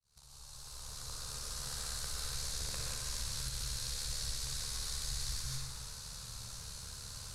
Soda Can Flint and Steel
Soda Can effect edited to sound like flint and steel lighting a fire
Flint, Steel, Soda